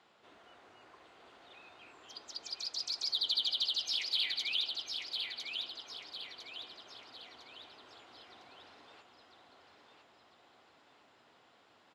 can´t wait for springtime
A short clip of things to come...and it isn´t even winter yet. Sony PCM-D50 and Shure WL183 microphones.
harzmountains, spring, field-recording, harz, bird, birdsong